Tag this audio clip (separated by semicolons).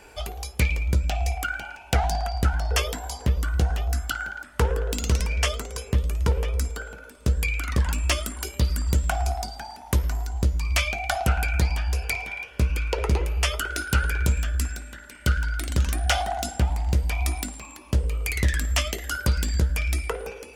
beat; drum; electro; loop